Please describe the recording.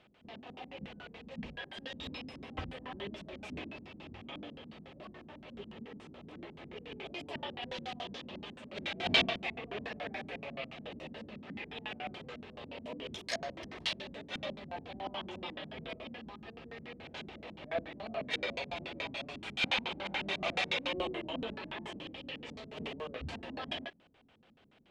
Grill Restaurant 001
This is a small restaurant in a country town. Lots of walla and chatter.
Recorded with: Sound Devices 702T, Sanken CS-1e
ambience, bar, chatter, crowd, deli, grill, people, restaurant, talking, tavern, walla